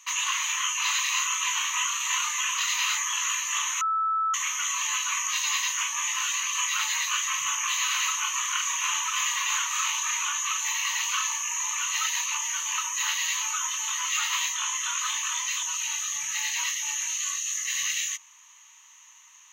Ft Caroline near Spanish Pond 03
Swamp Crickets Atmosphere